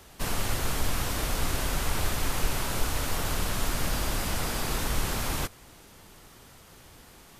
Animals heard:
Black-throated Green Warbler